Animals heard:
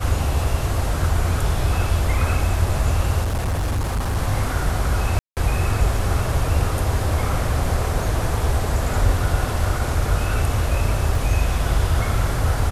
American Crow, Red-bellied Woodpecker, Tufted Titmouse